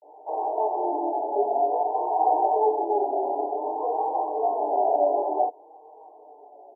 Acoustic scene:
subway